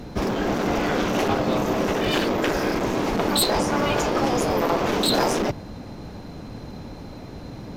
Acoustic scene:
bus